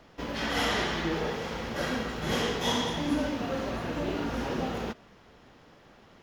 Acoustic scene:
restaurant